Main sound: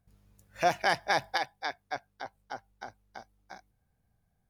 laughter